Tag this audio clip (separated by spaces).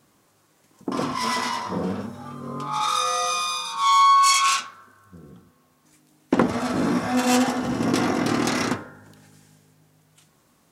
creak squeak door dishwasher